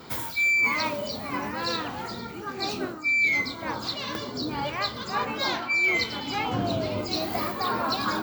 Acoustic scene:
residential area